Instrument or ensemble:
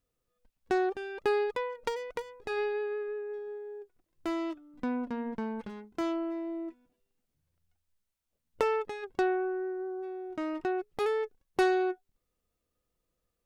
acoustic guitar